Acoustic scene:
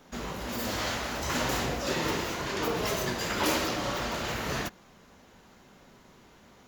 restaurant